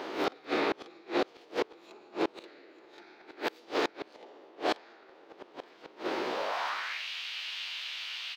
bangs in a construction (or rather destruction) site / golpetazos de machota en una obra - esto es una traducción libre y lo demás son cuentos